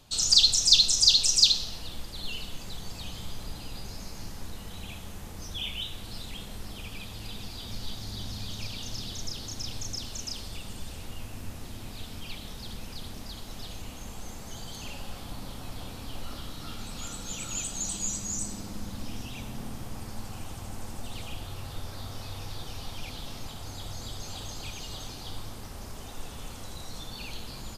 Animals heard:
American Crow, Black-and-white Warbler, Ovenbird, Red-eyed Vireo, Tennessee Warbler, Winter Wren, Yellow Warbler